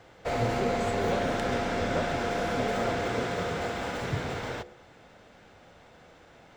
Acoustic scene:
subway